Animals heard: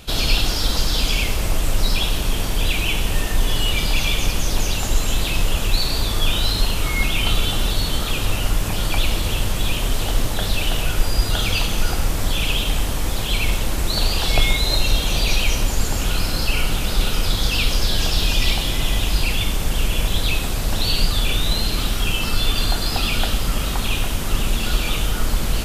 American Crow, Blackburnian Warbler, Eastern Wood pewee, Hermit Thrush, Ovenbird, Red-eyed Vireo